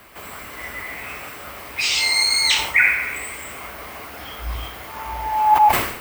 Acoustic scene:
park